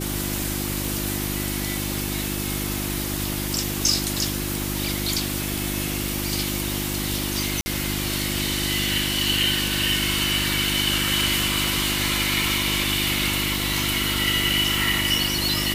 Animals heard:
White-browed Sparrow-Weaver